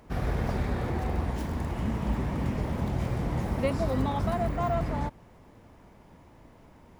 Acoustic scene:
street